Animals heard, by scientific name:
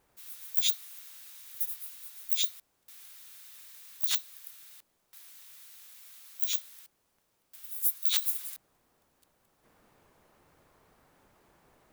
Odontura macphersoni